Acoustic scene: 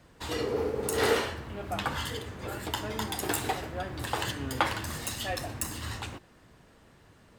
restaurant